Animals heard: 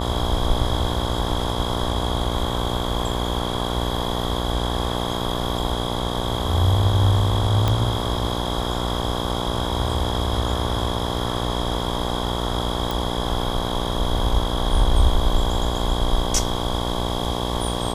Black-capped Chickadee, Gray Catbird, unidentified bird